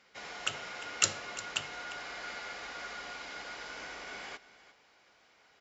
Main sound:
valve